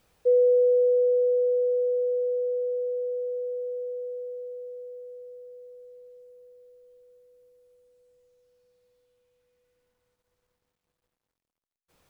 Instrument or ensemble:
vibraphone